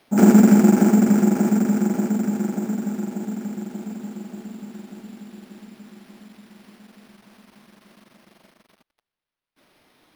EFX Snare 2
A dry snare with effects.
1-shot, drum, effects, snare